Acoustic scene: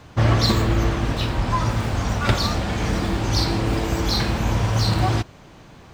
residential area